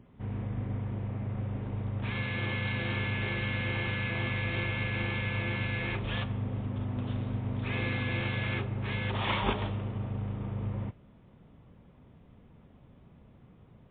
Snack Automat Westfalenkolleg
a snack machine in school